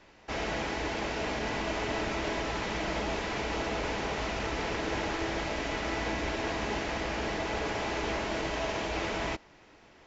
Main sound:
fan